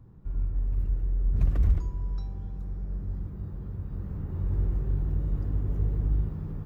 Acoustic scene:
car